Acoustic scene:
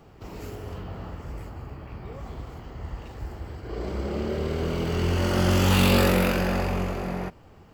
street